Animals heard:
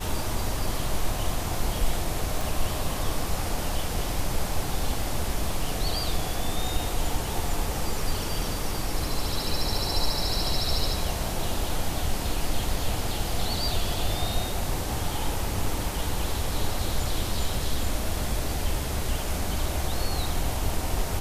Blackburnian Warbler, Eastern Wood pewee, Ovenbird, Pine Warbler, Red-eyed Vireo, Yellow-rumped Warbler